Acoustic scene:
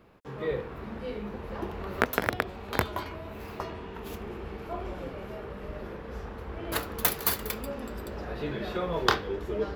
restaurant